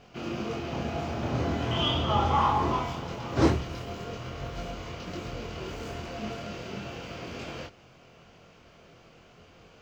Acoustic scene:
subway